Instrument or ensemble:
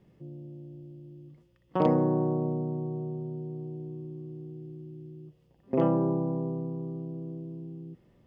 electric guitar